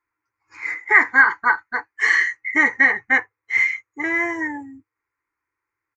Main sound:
laughter